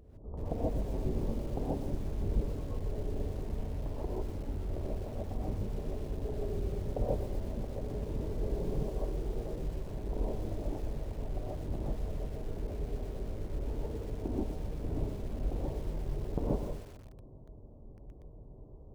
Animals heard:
Hawaii Amakihi, Iiwi, Red-billed Leiothrix